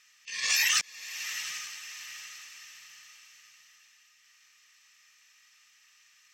SFX tension cuchillo
Sonido producido a partir de la fricción entre un cuchillo y un afilador, la acción se generó en varias ocasiones. El sonido se editó agregándole una ecualización focalizada a las frecuencias medio altas para acentuar el sonido ascendente, y se le añadió por medio de un plugin nativo de protools una tenue reverberación para que diera el envolvimiento necesario e impactar al oyente.
cinematic, cuchillo, tension, foley, dramatic, cinema, film, movie, SFX, ascending